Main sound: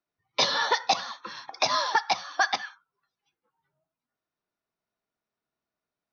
cough